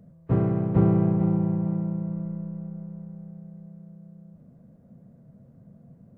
piano - 100bpm - C
An electric piano loop with echo in C. Four bars, but clipped at the end, so you may need to edit. Created in Reason 2.5.
100bpm, echo, electric, electric-piano, piano